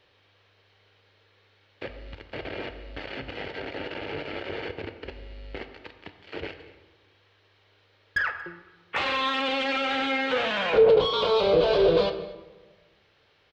A little scene. Listen! Done in Reason. Starts with some of the footsteps of Streety´s sister.